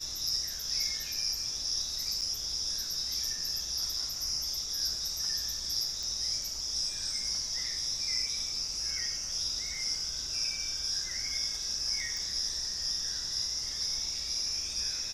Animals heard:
Cinnamon-rumped Foliage-gleaner, Dusky-throated Antshrike, Hauxwell's Thrush, Piratic Flycatcher, White-bellied Tody-Tyrant, unidentified bird